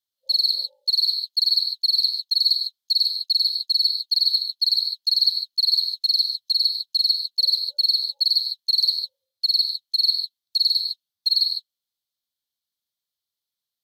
Very clean sound of cricket "singing"/"chirping" without ambience, recorded very close with Samsung S7 Edge
insects, samsung, evening, ambience, crickets, bug, insect, field-recording, cricket, night, chirp, nature, summer, eve, bugs